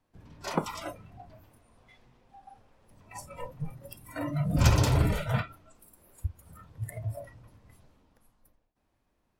Books cart
Sound produced when you move the cart to carry library books. This sound was recorded in the library of UPF.
books, campus-upf, cart, library, UPF-CS13